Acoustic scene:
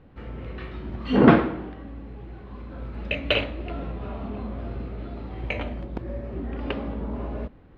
restaurant